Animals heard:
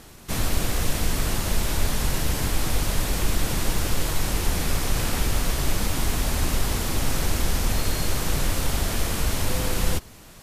Black-throated Green Warbler